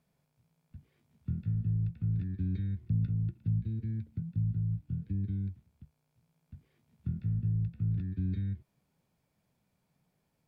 Aminor Funk BassGroove 83bpm
Aminor_Funk_BassGroove_83bpm
Bass Guitar | Programming | Composition